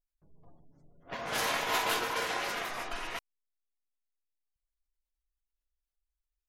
metal Chair
dragging, floor, chair